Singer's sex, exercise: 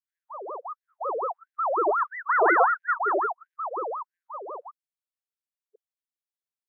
female, scales